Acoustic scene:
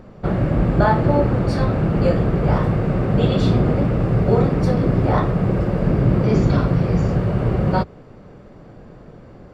subway